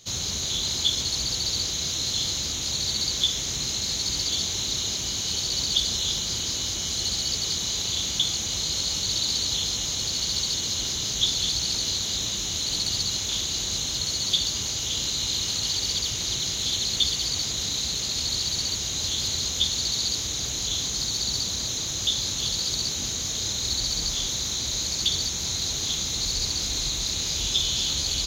Nan Doi Phu Kha Night 01
Recorded at Doi Phu Kha National Park, Nan province, Thailand at 7-8 pm, night-time insects and natural ambiance.
With Sony PCM D100 + built-in Mics.
Ambiance, Ambiant, Asia, Background, Countryside, Crickets, Field-Recording, Jungle, Mountain, Nature, South-East, Thailand, Tropical